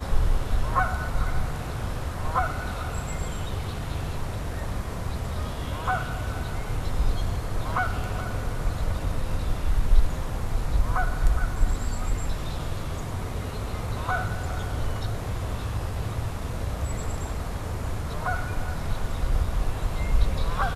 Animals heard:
Black-capped Chickadee, Canada Goose, Red-winged Blackbird